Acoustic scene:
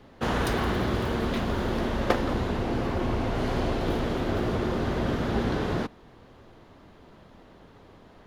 subway station